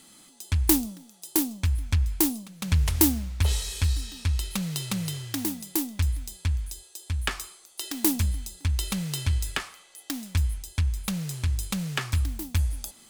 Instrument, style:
drum kit, afrocuban